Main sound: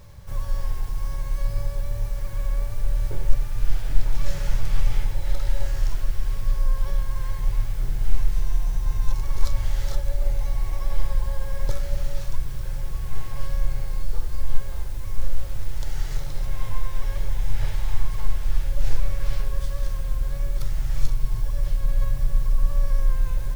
mosquito